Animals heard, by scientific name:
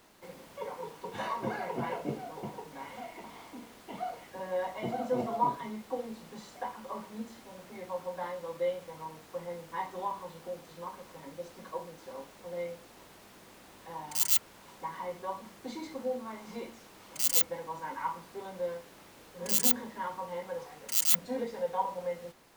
Incertana incerta